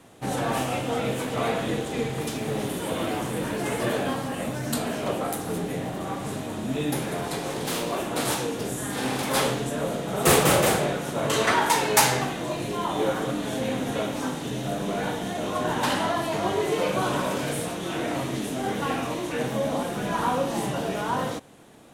Ambience Coffee Shop 1
ambience, atmos, atmosphere, coffee, general-noise, shop